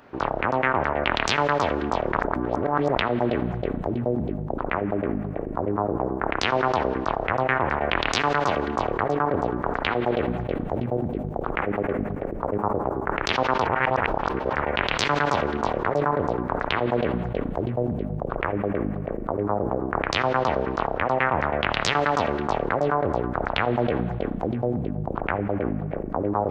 Trance Lead 140-bpm
lead, bpm, sound, 140, trance